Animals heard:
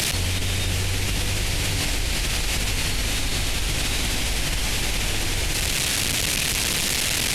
Black-capped Chickadee